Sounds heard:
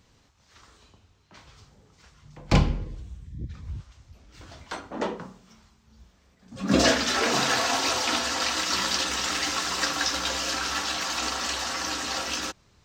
door open close, footsteps, toilet flushing